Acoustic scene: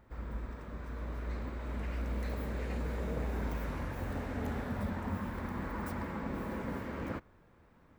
residential area